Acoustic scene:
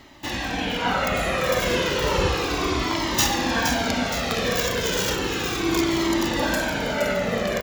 subway station